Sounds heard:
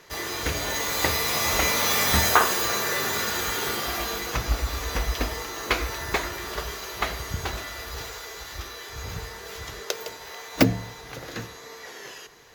microwave, vacuum cleaner